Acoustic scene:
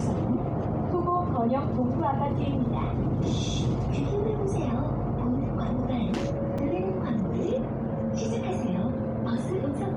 bus